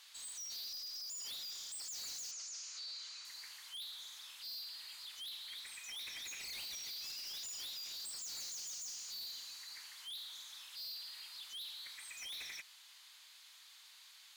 Birds Singing, Forest (Scotland)
Birds singing in a forest in the hermitage of braid local nature reserve Scotland.
Field-recording, ambient, singing, ambience, ambiance, birds